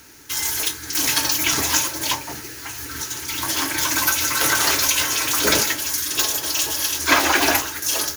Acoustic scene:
kitchen